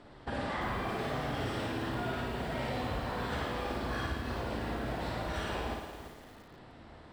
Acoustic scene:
crowded indoor